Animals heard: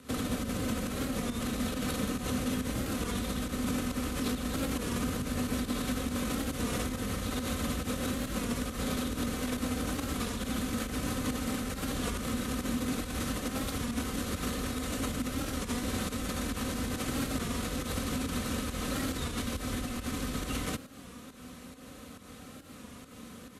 unidentified bird